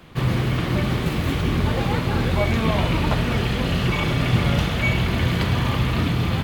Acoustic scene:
residential area